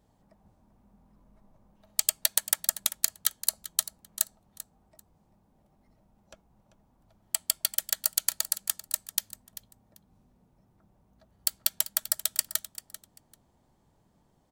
Close rewind of metronome and a music box
Willner metronome and a noname music box winding with different speeds.
Stopping the music box mid play.
Gear: Rode NT-2A - Roland Quad-capture. The sound is raw and has not been modified.
Saba Kapanadze.
Antique, Mechanical, box, hand-operated, mechanical-instrument, mechanism, music-box, musical-box, musicbox, toy, wind-up